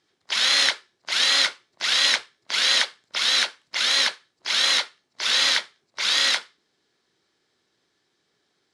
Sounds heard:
tools